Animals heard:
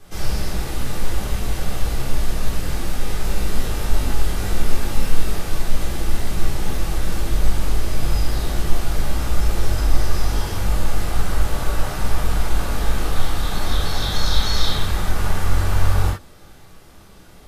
Black-throated Green Warbler, Nashville Warbler, Ovenbird